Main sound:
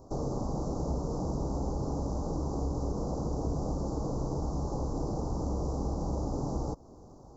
fan